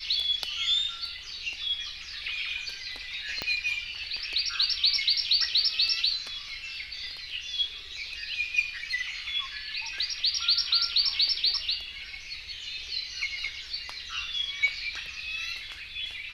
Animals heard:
Apapane, Hawaii Amakihi, Iiwi, Warbling White-eye